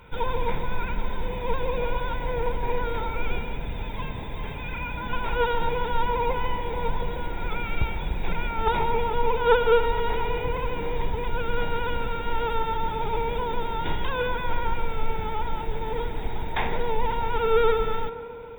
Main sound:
mosquito